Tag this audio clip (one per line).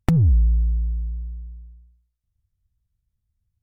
bd
bassdrum
analog
kick
jomox